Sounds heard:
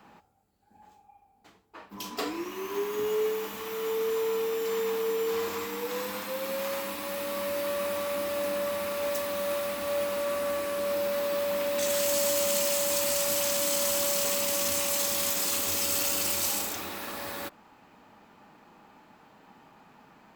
footsteps, running water, vacuum cleaner